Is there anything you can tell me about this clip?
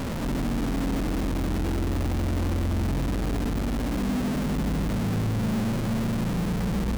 Fall-And-Sweep
A falling energy synth tone with a little slow sweep in the tail
drone, sound-effect, sweep